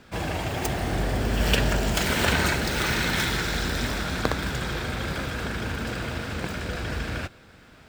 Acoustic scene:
residential area